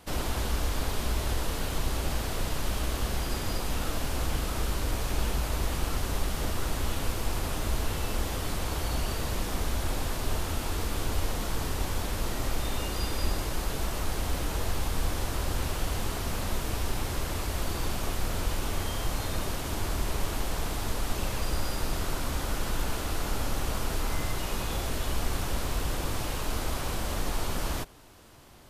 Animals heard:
Black-throated Green Warbler, Hermit Thrush